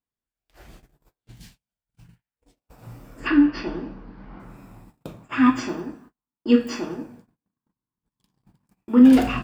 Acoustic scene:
elevator